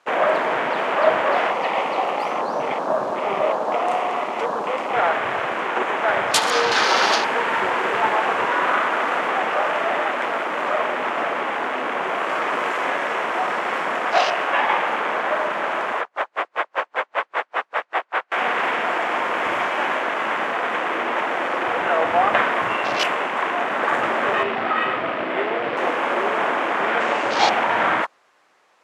Field recording from my street, in Rio de Janeiro. Recorded with Sound Devices 552, one Sennheiser MKH 416 on the left, one Schoeps MK41 on the center and another Sennheiser MKH416 on the right. Medium traffic, people talking, dogs, sirens and kids playing.